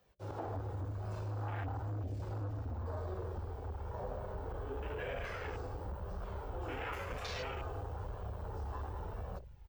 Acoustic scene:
cafe